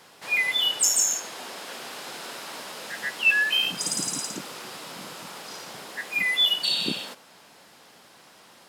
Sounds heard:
chirp and tweet, bird vocalization and bird call and bird song, bird, wild animals, animal